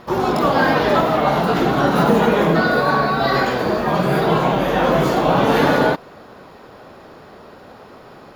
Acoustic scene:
restaurant